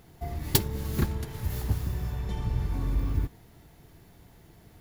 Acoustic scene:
car